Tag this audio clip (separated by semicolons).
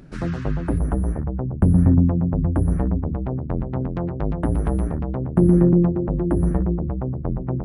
80s; dark; evil; future; loop; synth